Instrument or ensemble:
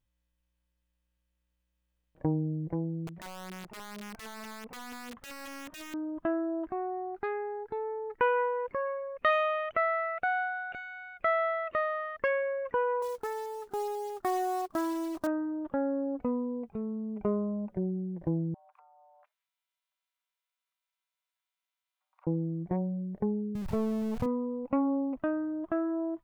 electric guitar